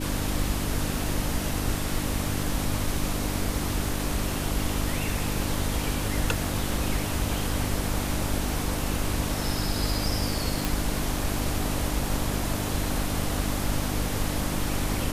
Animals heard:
Black-headed Grosbeak, Orange-crowned Warbler